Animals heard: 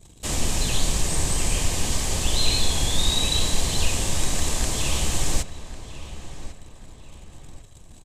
Black-capped Chickadee, Eastern Wood pewee, Red-eyed Vireo